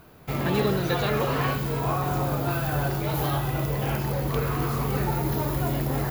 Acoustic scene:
restaurant